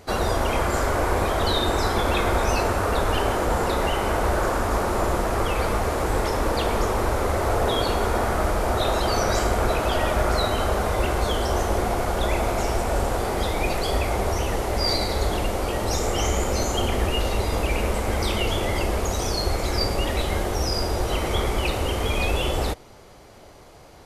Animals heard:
Gray Catbird